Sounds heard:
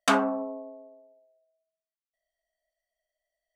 snare drum, drum, percussion, musical instrument, music